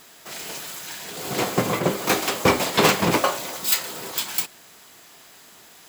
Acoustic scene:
kitchen